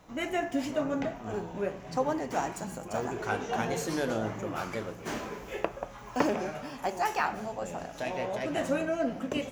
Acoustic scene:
restaurant